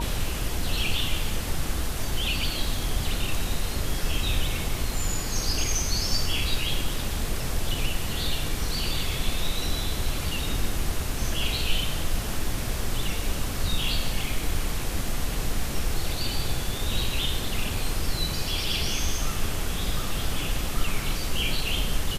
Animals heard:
American Crow, Black-throated Blue Warbler, Brown Creeper, Eastern Wood pewee, Red-eyed Vireo, Wood Thrush